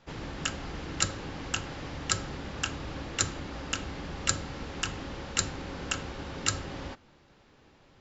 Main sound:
valve